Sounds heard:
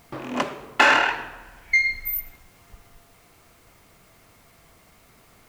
squeak, screech